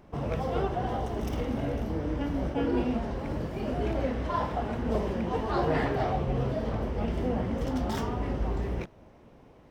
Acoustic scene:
subway station